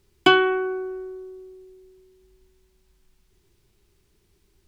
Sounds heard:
plucked string instrument, musical instrument, music